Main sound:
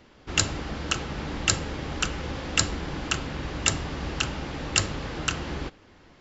valve